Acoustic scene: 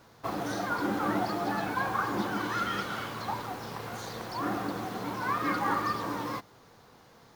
residential area